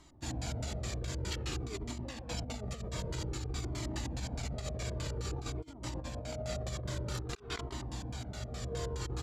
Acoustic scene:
cafe